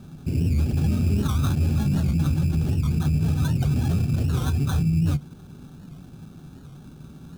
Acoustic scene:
car